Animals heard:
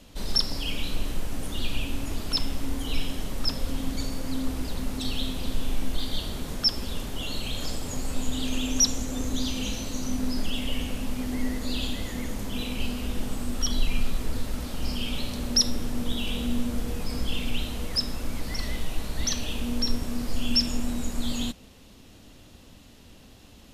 Black-and-white Warbler, Black-throated Blue Warbler, Hairy Woodpecker, Ovenbird, Red-eyed Vireo, Rose-breasted Grosbeak